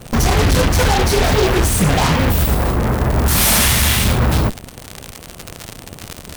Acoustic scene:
bus